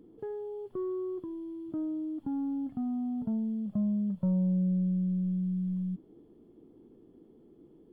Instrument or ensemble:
electric guitar